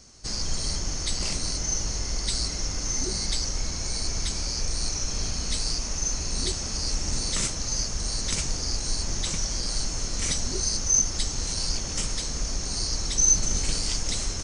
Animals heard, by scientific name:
Leptodactylus latrans